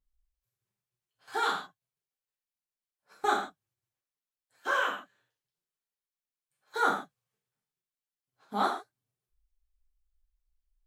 Sampli Ha
cry, female, Ha, shout, voice